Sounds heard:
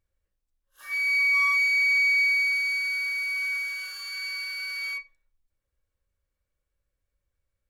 wind instrument and woodwind instrument, musical instrument, music